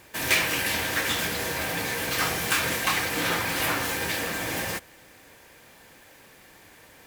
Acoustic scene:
restroom